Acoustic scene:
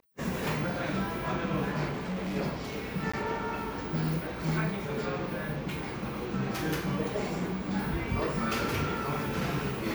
cafe